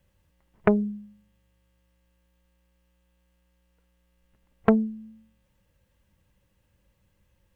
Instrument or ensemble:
electric guitar